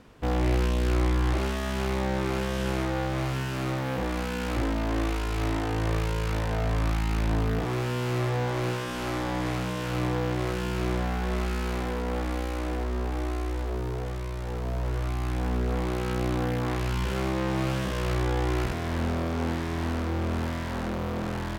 Lead MiniBrute
A Lead played by hand with the minibrute synthetizer